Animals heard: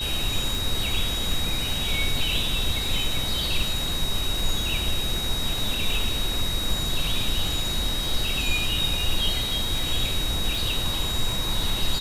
Hermit Thrush, Ovenbird, Red-eyed Vireo